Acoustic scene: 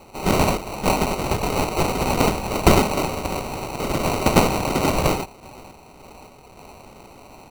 restroom